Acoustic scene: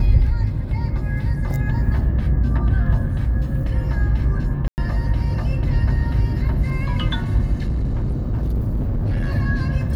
car